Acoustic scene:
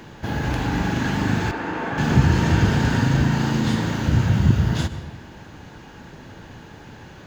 residential area